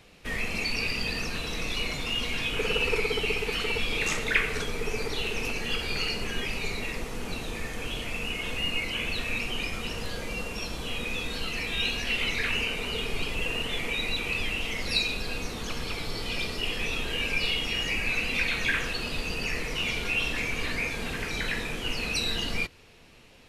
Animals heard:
Hawaii Amakihi, Omao, Red-billed Leiothrix, Warbling White-eye